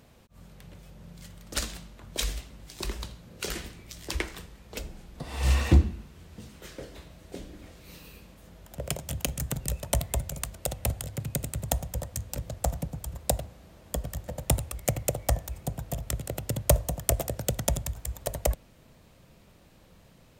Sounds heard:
footsteps, keyboard typing